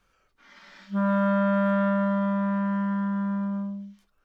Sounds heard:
wind instrument and woodwind instrument, musical instrument, music